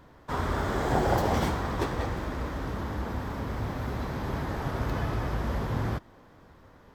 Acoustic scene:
street